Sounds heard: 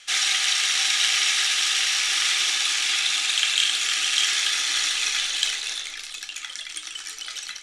rattle (instrument), percussion, musical instrument, music